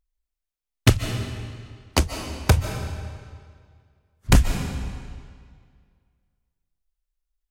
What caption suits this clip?
5 Bat Hits
5 foley hits, wooden bat-on-zombie
foley, meat, hit, dead-season, bat, percussion